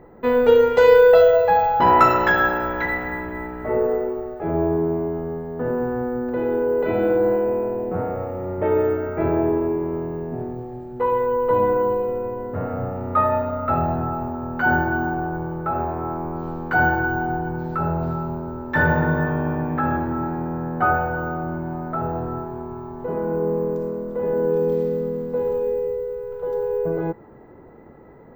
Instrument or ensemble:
solo piano